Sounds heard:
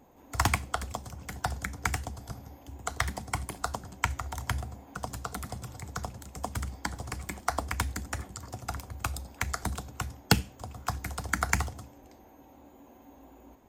keyboard typing